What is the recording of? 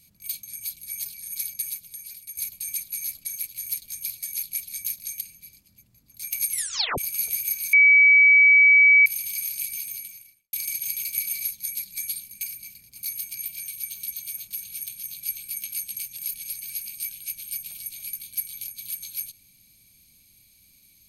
Sleigh Bells Shaking
Me shaking some sleigh bells at various speeds. Recorded at a Foley session at my sound design class with a TASCAM portable recorder.